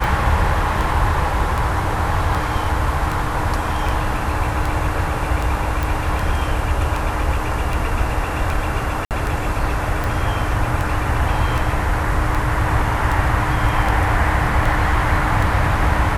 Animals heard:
Blue Jay, Northern Flicker